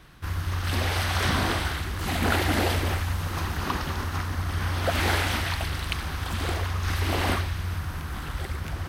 Binaural recording of waves on Spanish Banks beach in Vancouver, B.C.